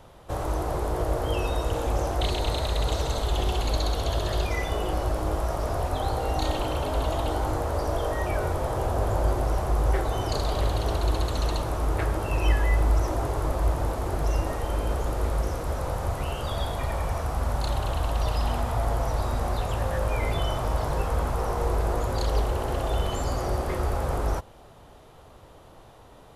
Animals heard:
Belted Kingfisher, Black-capped Chickadee, Eastern Kingbird, Wood Thrush